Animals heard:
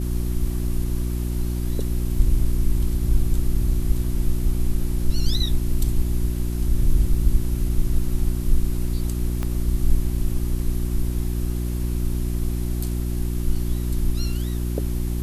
Hawaii Amakihi